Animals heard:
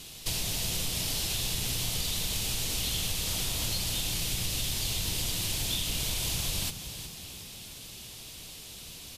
Black-throated Green Warbler, Evening Grosbeak, Red-eyed Vireo